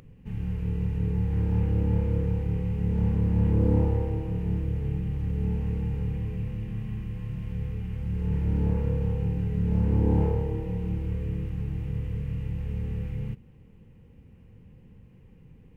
Made with an analog Doepfer modular synth, loudspeakers on top of two resonating barrels with contact microphones. Sound was originally 4-Channel.